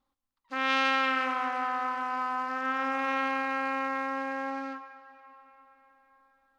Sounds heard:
trumpet, brass instrument, musical instrument, music